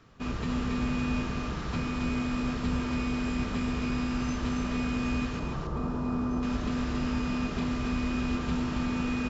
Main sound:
slide rail